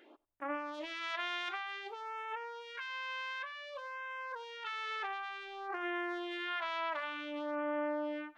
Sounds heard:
trumpet, brass instrument, musical instrument, music